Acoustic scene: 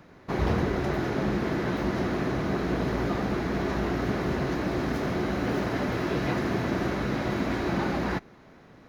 subway